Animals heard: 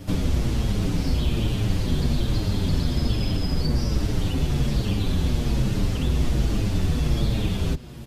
Black-throated Green Warbler, Ovenbird, Red-eyed Vireo